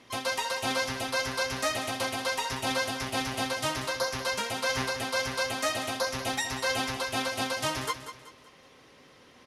Inspired by the main intro theme for the 1980's show Airwolf! This loop is played in key C. You can likely change the key in your audio program like Audacity.
Need a retro intro to go with that?
Thanks!